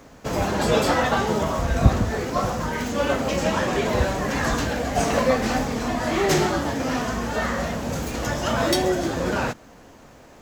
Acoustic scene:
restaurant